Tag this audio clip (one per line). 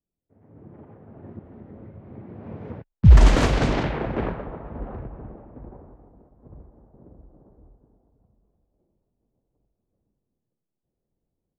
missile-strike
war
explosion
remix
fx
bomb
foley
sound-design
attack
sound-effect